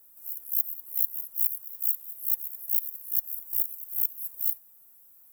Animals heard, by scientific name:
Zeuneriana abbreviata